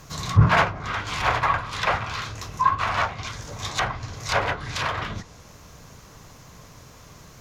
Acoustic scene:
elevator